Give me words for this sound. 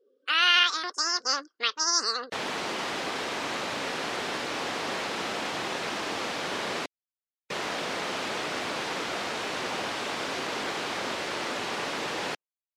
minion taunt 2
A taunting voice that sings "I am the Champion, my friend!" but hardly understandable. Too sweet!
fun, voice